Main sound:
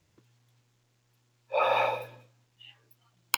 sigh